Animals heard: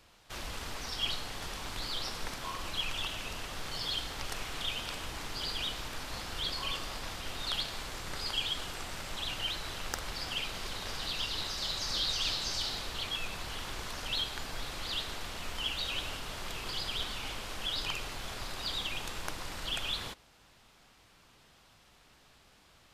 Blackburnian Warbler, Common Raven, Ovenbird, Red-eyed Vireo